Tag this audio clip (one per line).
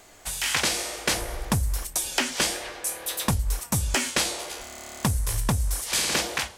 awesome
8-bit
drums
sample
chords
loops
synth
drum
hit
video
loop
synthesizer
melody
digital
samples
music
sounds
game